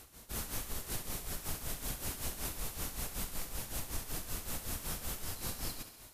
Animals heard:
Black-throated Blue Warbler